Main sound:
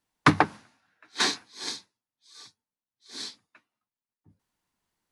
sniff